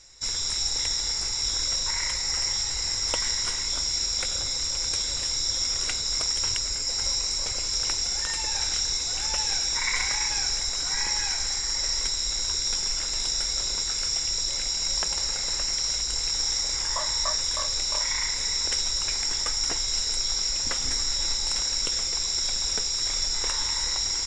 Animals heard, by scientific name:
Boana albopunctata, Boana lundii, Dendropsophus cruzi